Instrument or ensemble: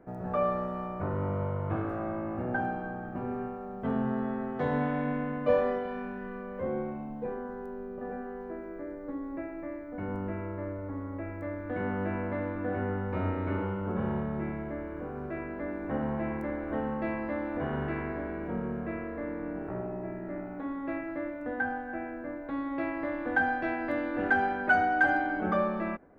solo piano